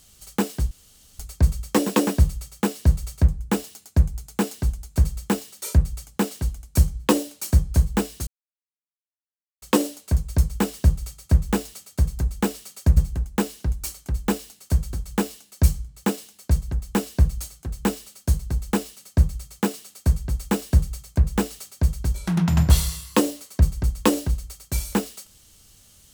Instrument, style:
drum kit, rock